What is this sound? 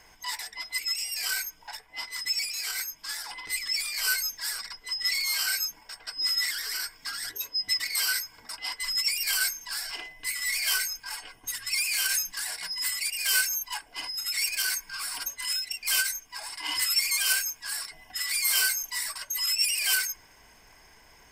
Meat Grinder04M
I recorded these sounds made with a toy meat grinder to simulate a windmill sound in an experimental film I worked on called Thin Ice.Here is some medium speed squeaking.
416, metal, mono, squeaking, using, dat, recorded, toy